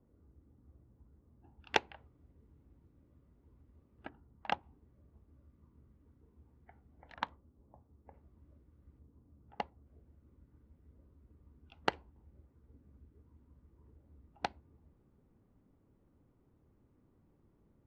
Casio AS-51R Cassette Player BBS Switch
Recording of me flicking the Bass Boost System (BBS) switch on a Casio AS-51R Cassette Player.
Recorded With a Samsung Galaxy S21, edited with Audacity 2.4.2.
80s, AS-51R, Casio, Cassette, Click, Electronic, Handheld, Lofi, Machines, Mechanical, Plastic, Player, Retro, Snap, Switch, Tape